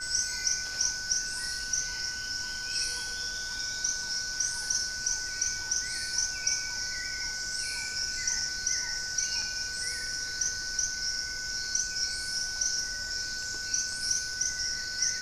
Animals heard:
Black-tailed Trogon, Dusky-throated Antshrike, Gray-fronted Dove, Hauxwell's Thrush, Long-billed Woodcreeper, Paradise Tanager, Plumbeous Pigeon